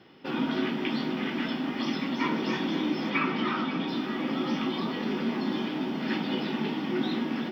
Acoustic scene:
park